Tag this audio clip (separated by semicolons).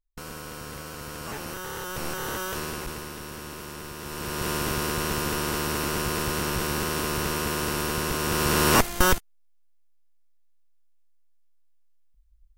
electricity; flash; internal; memory; noise; record